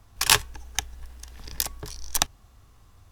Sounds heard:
camera, mechanisms